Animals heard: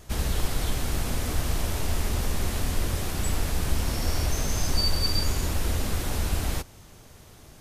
Black-throated Green Warbler